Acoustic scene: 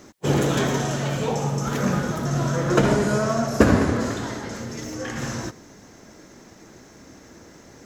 cafe